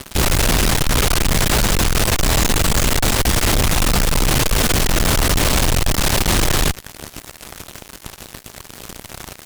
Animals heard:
Black-and-white Warbler